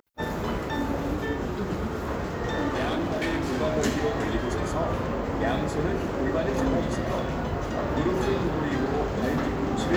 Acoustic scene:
crowded indoor